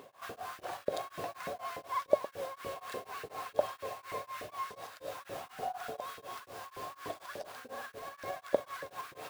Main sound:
mosquito